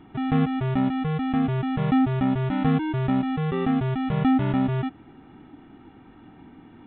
Simple fun beat for different projects.
Thank you for the effort.